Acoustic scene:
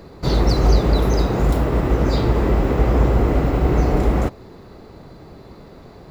park